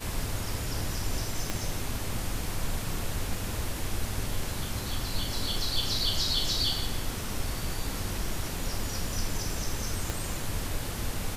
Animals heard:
Black-throated Green Warbler, Blackburnian Warbler, Ovenbird